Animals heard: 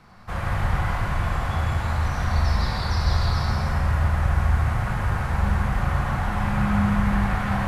Common Yellowthroat, Song Sparrow